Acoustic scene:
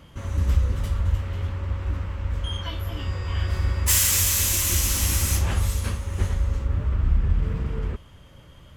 bus